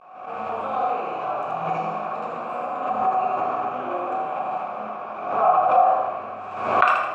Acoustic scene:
restaurant